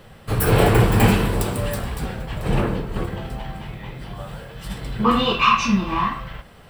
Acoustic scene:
elevator